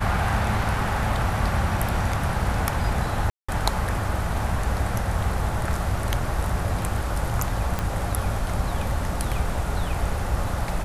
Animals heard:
Northern Cardinal